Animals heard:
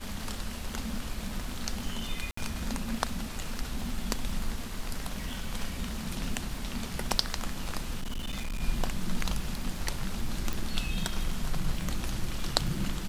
Wood Thrush